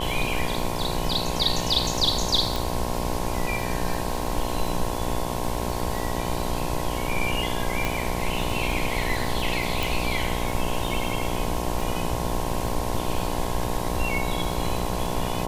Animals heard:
Black-capped Chickadee, Ovenbird, Red-breasted Nuthatch, Rose-breasted Grosbeak, Wood Thrush